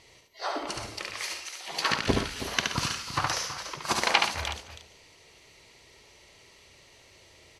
Leafing through paper